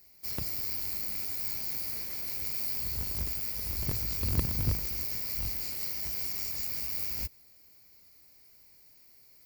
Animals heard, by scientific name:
Gampsocleis glabra